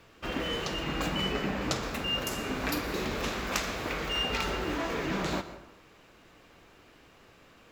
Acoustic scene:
subway station